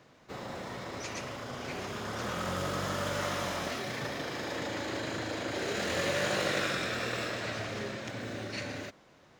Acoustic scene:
residential area